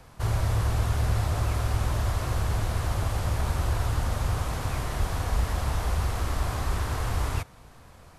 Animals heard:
Veery